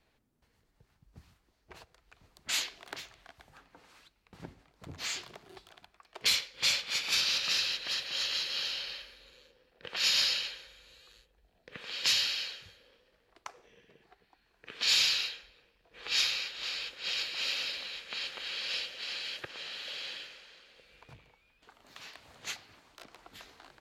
Steam Iron used on board
Ironing with a steam iron